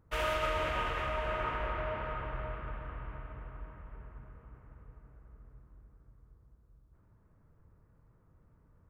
Hit To Explode Game
This is a sound we created to show how simple instruments can make wonderful sounds. All of the sounds it took to make this effect were made in FL Studio by
hip-hop-instrumentals, scoring, soundesign, synthesizer, video-game-music